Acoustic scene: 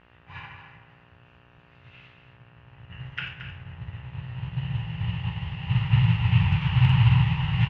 elevator